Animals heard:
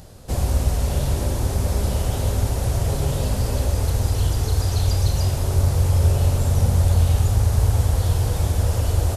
Ovenbird, Red-eyed Vireo